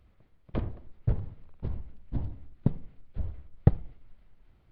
footsteps GOOD 2 B
Mono recording of feet (in boots) walking on plywood. No processing; this sound was designed as source material for another project.
floor, walking